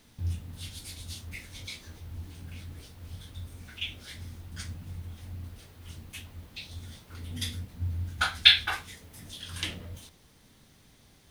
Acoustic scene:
restroom